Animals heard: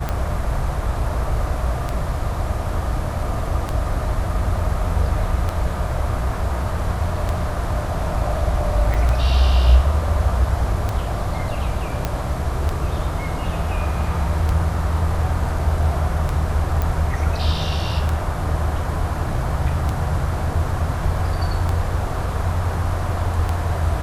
Red-winged Blackbird